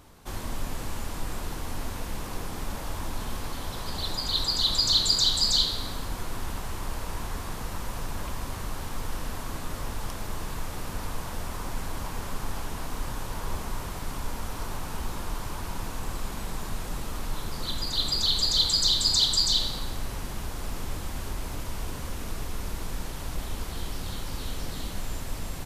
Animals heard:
Blackburnian Warbler, Golden-crowned Kinglet, Ovenbird